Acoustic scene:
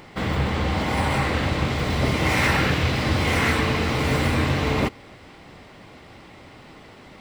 car